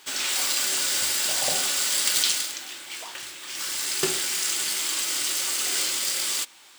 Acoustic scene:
restroom